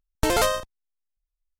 "Alert" Video Game Sound
A quick little sound made in Famitracker to show alert or when something important happens